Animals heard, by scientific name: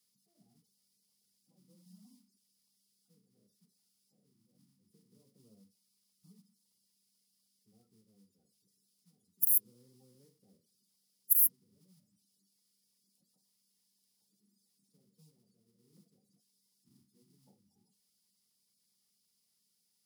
Ephippiger diurnus